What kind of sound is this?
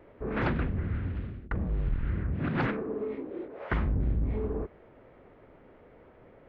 Slow Beast (Mixdown)
This is a 109 BPM loop I made for a song released in 2007. This is the mixdown, but there is a highpass and a lowpass version of this beat as well.
Hope you like it.
109, beat, bpm, dark, loop, low, slow